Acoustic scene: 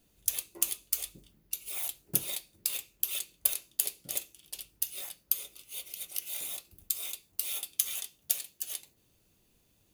kitchen